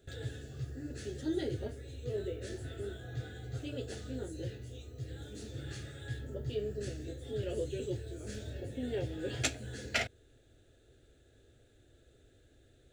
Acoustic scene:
cafe